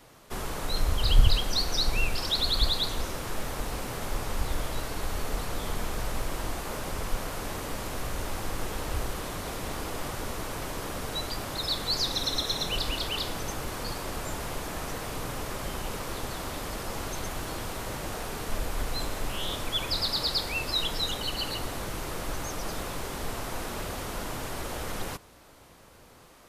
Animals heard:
Fox Sparrow